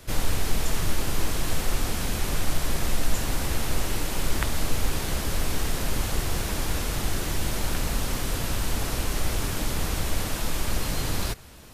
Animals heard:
Yellow-rumped Warbler